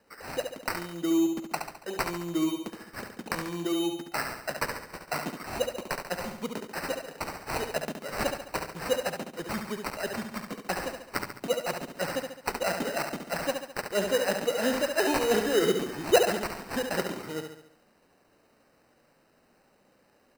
Strange vocal beat. Hope there is something usable in there.. - all done with my vocals, no processing.